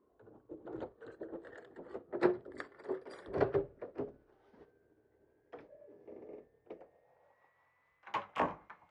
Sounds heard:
door open close, keychain